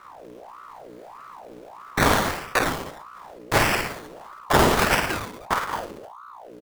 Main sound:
cough